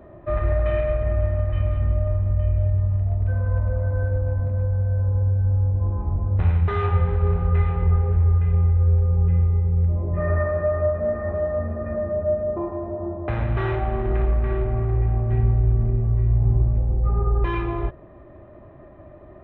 Happy Halloween folks